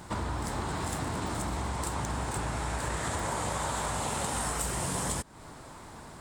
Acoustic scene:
street